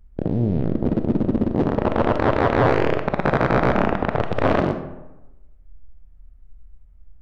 One in a series of long strange sounds and sequences while turning knobs and pushing buttons on a Synthi A.
glitch, sound-design, synthi, weird